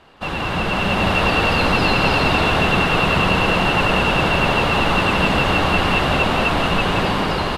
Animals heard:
Cabanis's Ground-Sparrow